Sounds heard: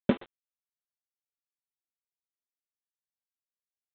snare drum, drum, percussion, musical instrument, music